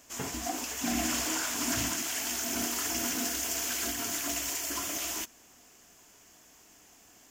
Toilet in the bathroom sequence
An entire bathroom sequence, recorded in the bathroom at my campus. Flushing a toilet.washing my hands (water tap sounds) and then closing a door. I increased the volume on closing a door because the original recording was very soft.
sequence, system-Loo, flush-Bathroom, Flushing